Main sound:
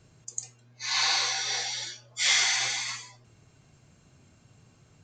sigh